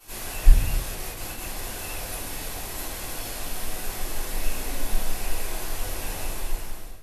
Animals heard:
Red-billed Leiothrix